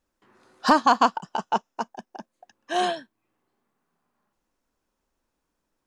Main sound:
laughter